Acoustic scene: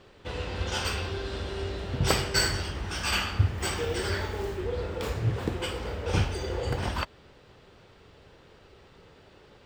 restaurant